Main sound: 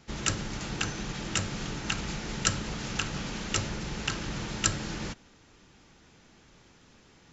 valve